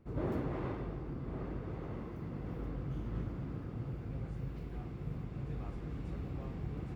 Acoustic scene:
subway